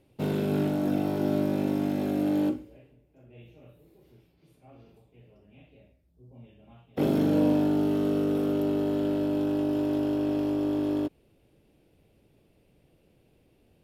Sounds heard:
coffee machine